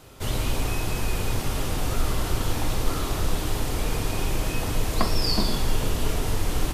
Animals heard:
Eastern Wood pewee, Red-eyed Vireo, Tufted Titmouse